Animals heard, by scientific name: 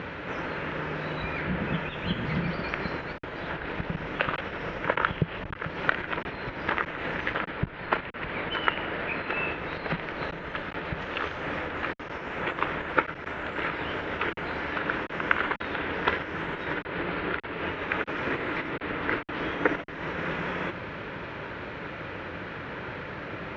Amphipsalta zelandica